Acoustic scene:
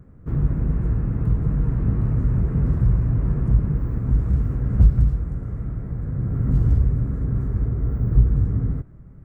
car